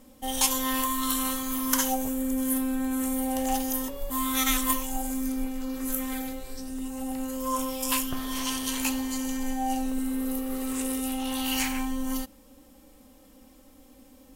brushing my teeth with a sonicare electric toothbrush, then rinsing and spitting.